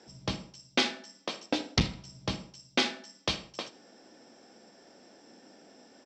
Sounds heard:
drum kit, percussion, musical instrument, music